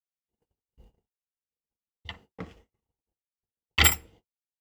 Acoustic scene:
kitchen